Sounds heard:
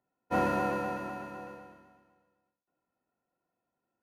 organ, keyboard (musical), musical instrument, music